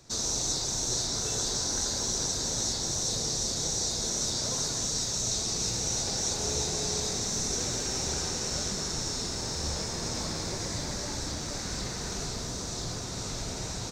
A suburban street, with some traffic in the background and a few voices, but the primary sound is the buzz of cicadas.